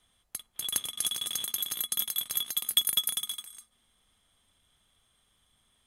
Object in glass jar
scrapes, objects, thumps, variable, hits, taps, brush, random